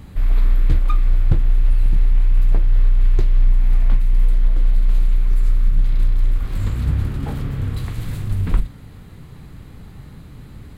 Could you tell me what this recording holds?
Canon Street - Routemaster bus journey
soundscape, london, ambience